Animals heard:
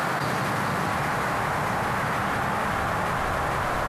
Ovenbird